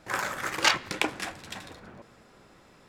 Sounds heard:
skateboard, vehicle